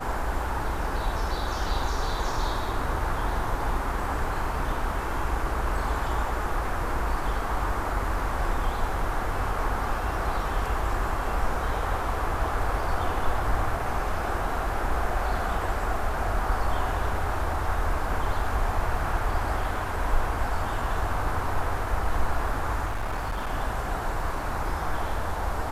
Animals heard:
Ovenbird, Red-breasted Nuthatch, Red-eyed Vireo